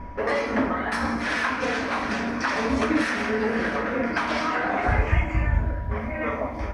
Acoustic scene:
cafe